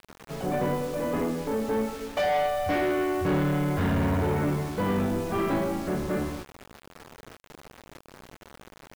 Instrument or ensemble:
solo piano